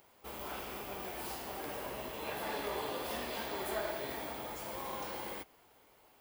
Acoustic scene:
subway station